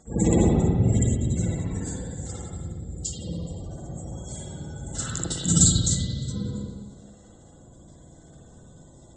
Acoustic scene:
bus